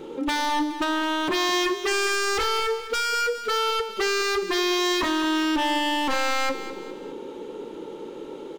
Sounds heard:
wind instrument and woodwind instrument, musical instrument, music